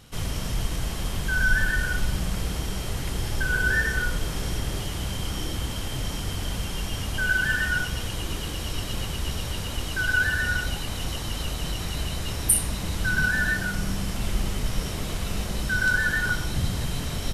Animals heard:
Long-tailed Manakin